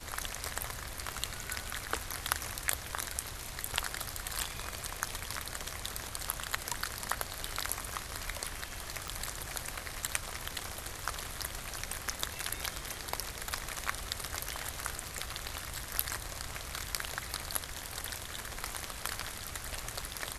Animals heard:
Wood Thrush